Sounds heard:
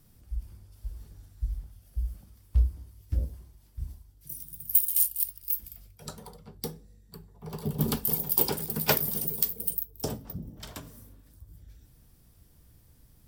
door open close, footsteps, keychain